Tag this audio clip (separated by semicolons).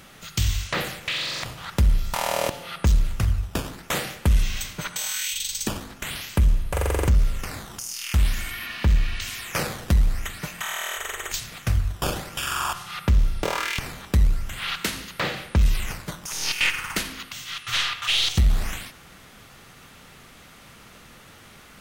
percussion-loop; loop; rhythm; percussion; groovy; drum-loop; drums; electronic; glitch; beat; drum